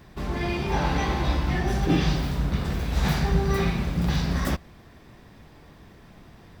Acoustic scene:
restaurant